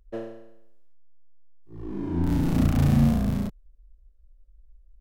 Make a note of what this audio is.
warpappear1-chiptone
8-bit, 8bit, arcade, chip, chippy, chiptone, game, lo-fi, retro, vgm, video-game, videogame